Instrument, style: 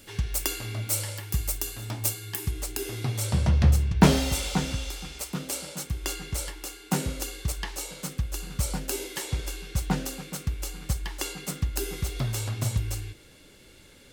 drum kit, afrocuban